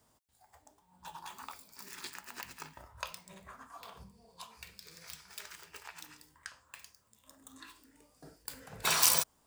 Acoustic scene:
restroom